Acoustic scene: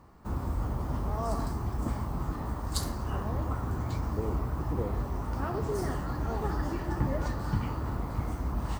park